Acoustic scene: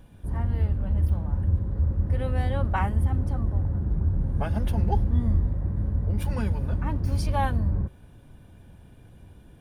car